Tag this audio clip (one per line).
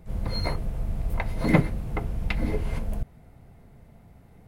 iron
shiny
bolt